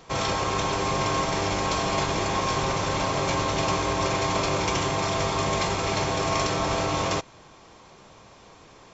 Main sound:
pump